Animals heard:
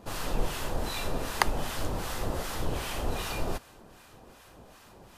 Blue Jay, Red-eyed Vireo